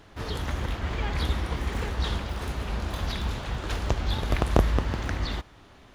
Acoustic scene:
residential area